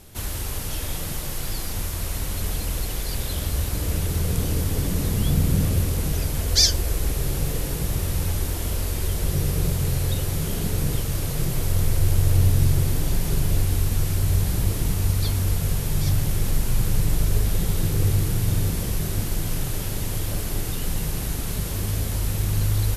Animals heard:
Hawaii Amakihi